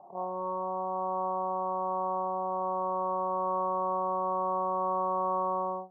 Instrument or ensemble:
trombone